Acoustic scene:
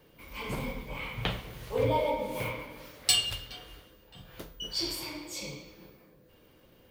elevator